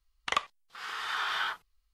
A checkpoint being created. Used in POLAR.